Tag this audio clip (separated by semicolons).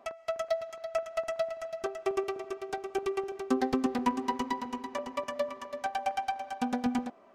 electronica; acid; dance; synth; trance